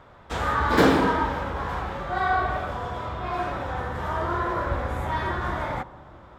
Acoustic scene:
restaurant